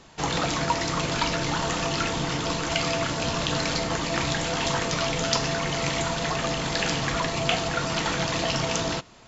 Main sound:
pump